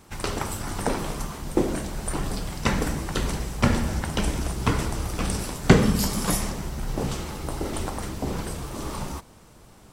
This sounds are when I arrive at home
House, staircase